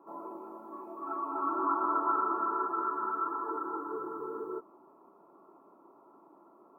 Dmaj-water3
A pad I created for my music. Used in "Elements" LP, track 2 "Water basin". In Dmaj.
ambien, pad, water